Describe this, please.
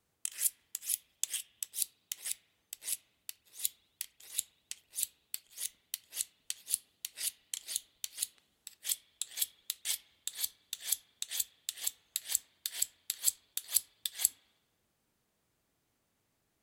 Knife Sharpening
Recoreded with Zoom H6 XY Mic. Edited in Pro Tools.
A knife is being sharpened.
knife, sharpen, sharpening, blade